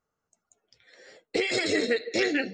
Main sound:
throat clearing